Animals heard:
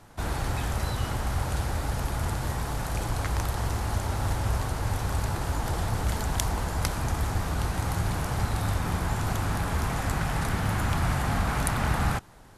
unidentified bird